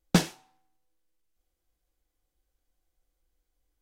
full 14" snare drum - double miked compressed and limited! Massive!!